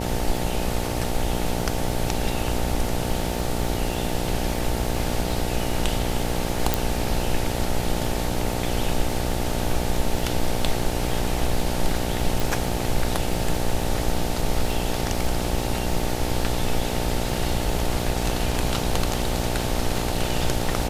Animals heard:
Red-eyed Vireo